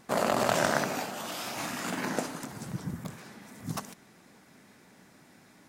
skate fx
Just some random skate sounds made with different parts of the blade. some deep edges, scrapes, scratches, skids, toe picks, stamps etc...
solo skating in an empty rink
figure-skating, ice, ice-skating, winter